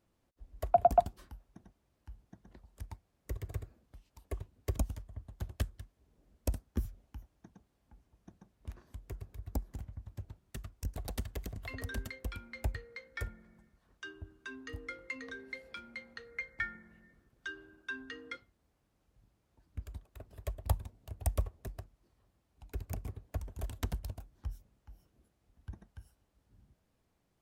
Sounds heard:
keyboard typing, phone ringing